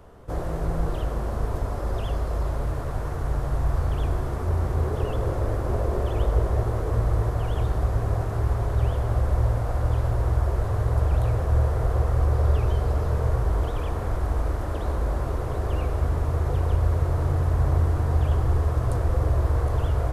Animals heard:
Red-eyed Vireo